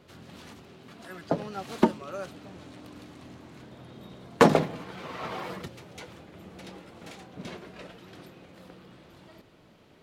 Lima construccion
construction, worker